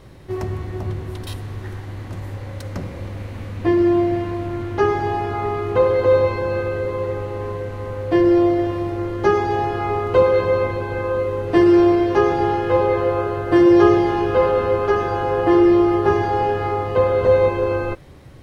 Field-recording of a homeless man playing some piano in central station hall at Leeuwarden trainstation, Netherlands.